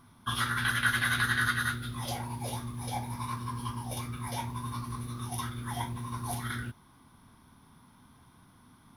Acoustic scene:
restroom